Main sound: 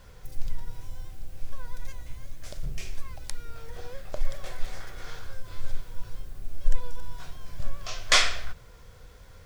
mosquito